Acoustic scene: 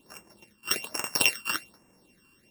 kitchen